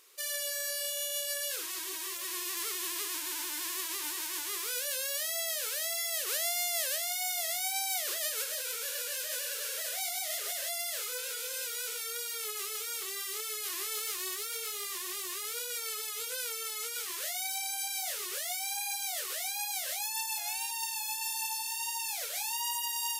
Som feito a partir de uma circuito com chip40106, ldr, resistor, capacitor, jack e switch.